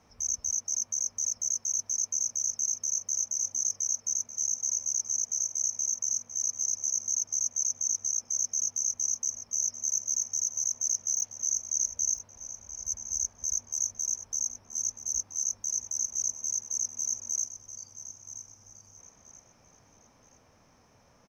Grillons-Amb nuit3
Some crickets during the night in Tanzania recorded on DAT (Tascam DAP-1) with a Sennheiser ME66 by G de Courtivron.